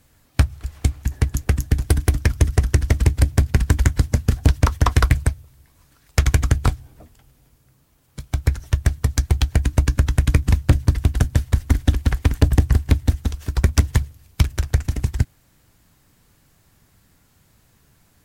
20090405.chest.impacts
beating my chest with hands (gorilla-way), close mono recording. Sennheiser MKH60 + Shure FP24 into Edirol R09 recorder
body, chest, chestbeating, closeness, display, drum, gorilla, impact, male, rumble